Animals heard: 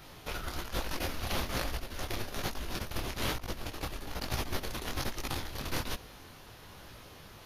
American Crow